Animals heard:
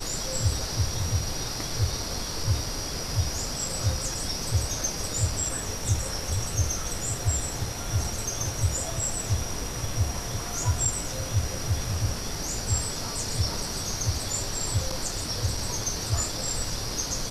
Andean Emerald